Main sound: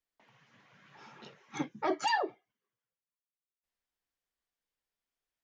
sneeze